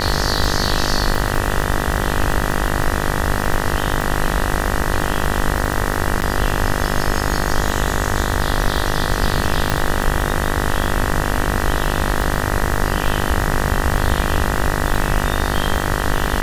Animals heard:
Blackburnian Warbler, Hermit Thrush, Ovenbird, Red-eyed Vireo